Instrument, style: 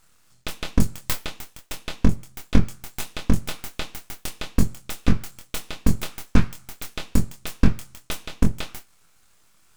drum kit, afrobeat